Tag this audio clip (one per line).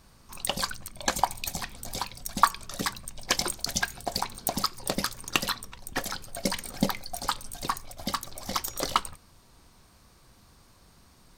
bark
dog
growl
howl
husky
malamute
moan
sled-dog
wolf